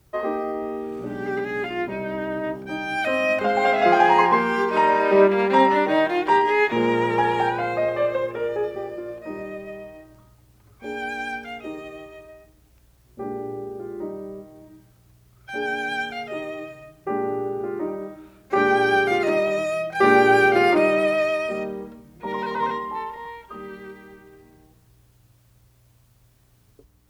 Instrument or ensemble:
accompanied violin